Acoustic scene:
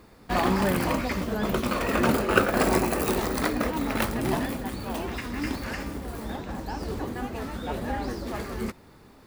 park